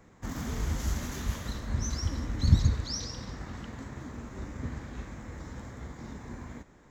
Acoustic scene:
residential area